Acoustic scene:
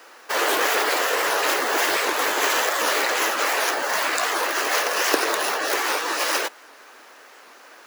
residential area